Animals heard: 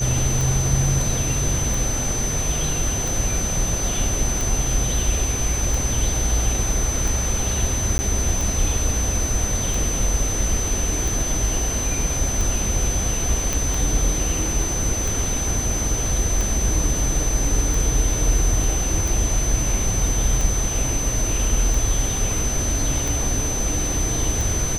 Red-eyed Vireo